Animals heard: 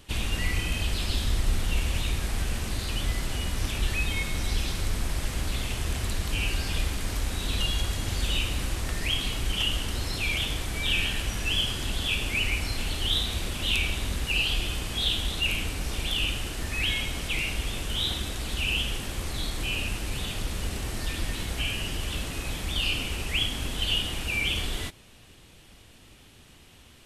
Red-eyed Vireo, Scarlet Tanager, Wood Thrush